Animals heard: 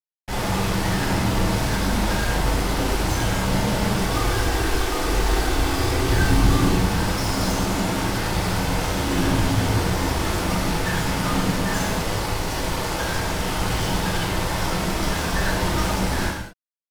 Gray-cowled Wood-Rail